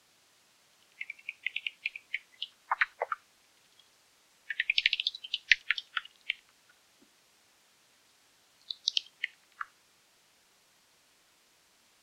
Bats in East Finchley 9 July 2017
Microphone: Magenta Bat5
Recorder: Olympus LS10
Processing: Audacity
Location: East Finchley
Bat species: Unknown
Bats, nature, Wildlife